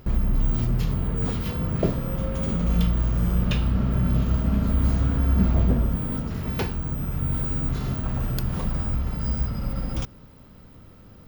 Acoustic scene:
bus